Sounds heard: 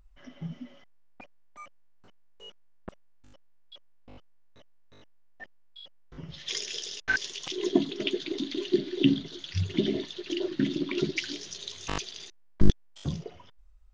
running water, toilet flushing